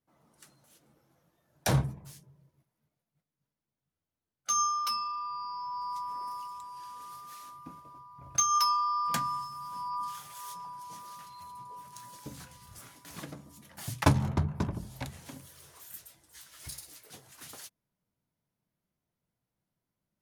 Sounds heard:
bell ringing, door open close